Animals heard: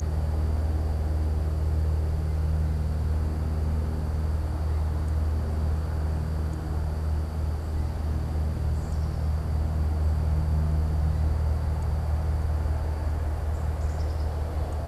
Black-capped Chickadee